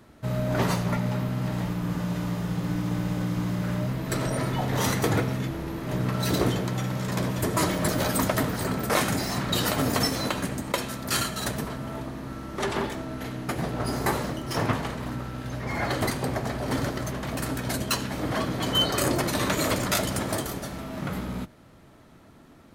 Field recording of an excavator beeing used on a demolition plant. Recorded with a zoom h2n in M/S stereo mode (120° setting)
crush, demolition, field-recording, heavy-machinery